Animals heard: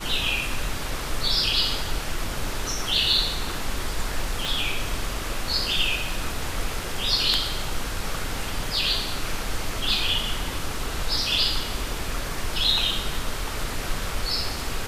Red-eyed Vireo